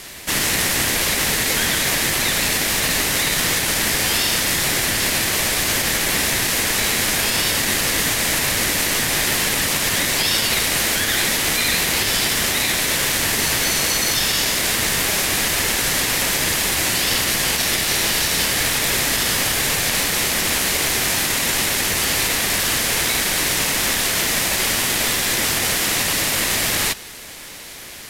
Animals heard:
Black-throated Green Warbler, Hermit Thrush, Ovenbird, Scarlet Tanager